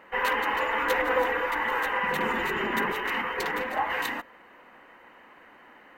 ContinuumGeneration3 Flying
telephone-game, triplet-rhythms, remix, continuum-1, processed-sound, resonance, swirling